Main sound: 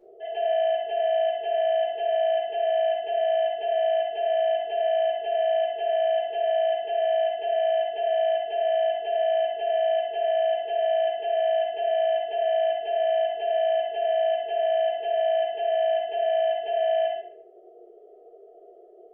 alarm